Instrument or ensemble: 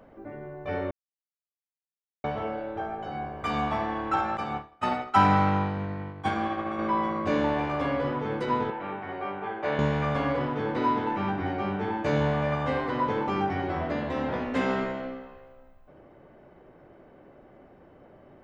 solo piano